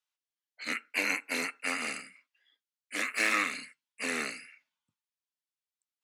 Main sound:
throat clearing